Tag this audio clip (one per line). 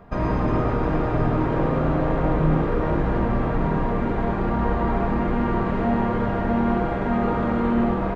atmosphere
ethereal
familiar
muffled
warped